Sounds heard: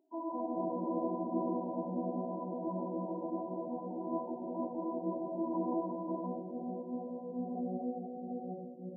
bowed string instrument, musical instrument, music